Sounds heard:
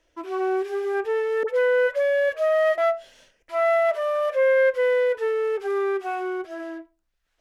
wind instrument and woodwind instrument, musical instrument, music